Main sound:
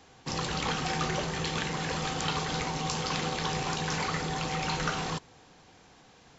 pump